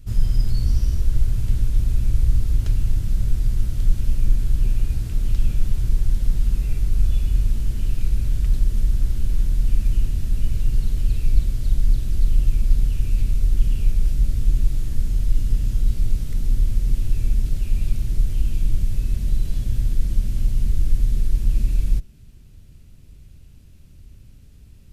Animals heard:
American Robin, Black-and-white Warbler, Black-throated Green Warbler, Hermit Thrush, Ovenbird